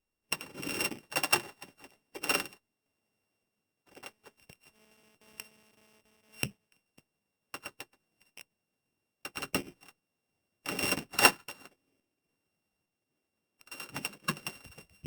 Fiddling with a door lock, with multiple attempts which some fails.